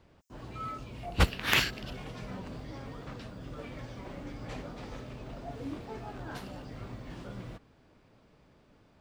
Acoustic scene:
crowded indoor